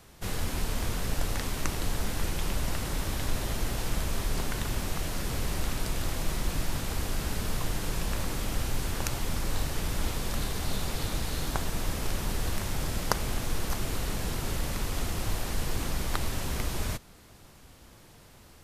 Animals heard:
Ovenbird